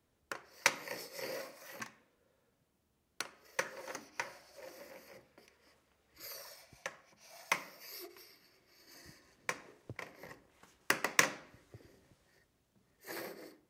Aluminum metal walker cane, scrape slide on bathroom tile floor
Aluminum walker sliding on tile
aluminum, bathroom, cane, crutches, floor, metal, metallic, scrape, slide, steel, tile, walker, wood